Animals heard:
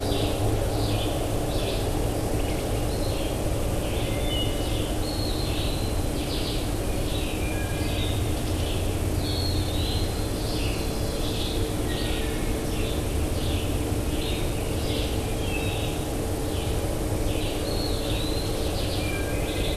Eastern Wood-Pewee, Red-eyed Vireo, Wood Thrush